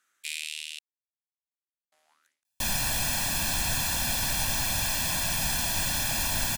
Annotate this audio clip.
jewharp recorded using MC-907 microphone
oneshot, jewharp